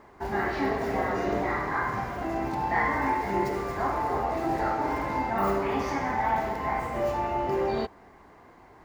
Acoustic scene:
subway station